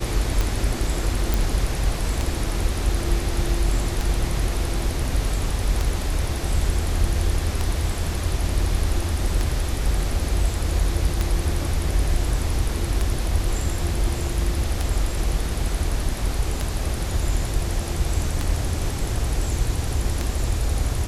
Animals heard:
unidentified bird